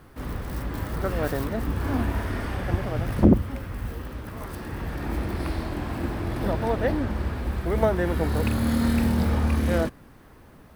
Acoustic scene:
street